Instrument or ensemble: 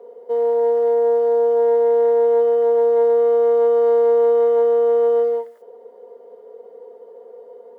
bassoon